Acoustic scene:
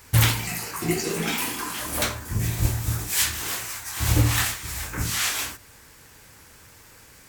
restroom